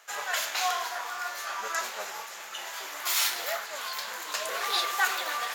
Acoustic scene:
crowded indoor